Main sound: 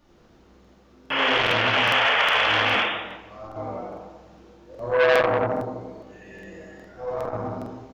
sigh